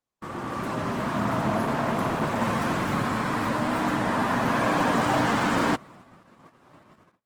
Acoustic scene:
street